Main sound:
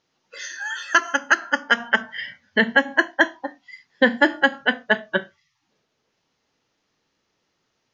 laughter